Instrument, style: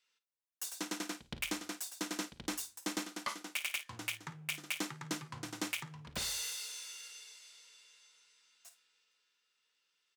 drum kit, hiphop